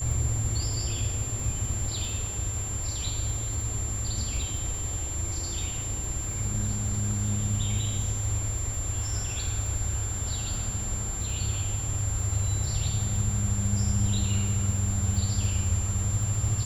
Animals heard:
Black-capped Chickadee, Red-eyed Vireo